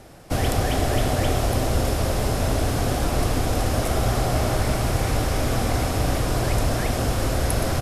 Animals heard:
Northern Cardinal